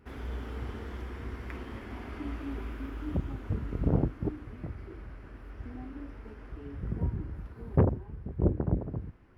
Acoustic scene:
street